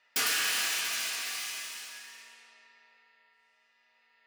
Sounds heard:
hi-hat, cymbal, percussion, musical instrument, music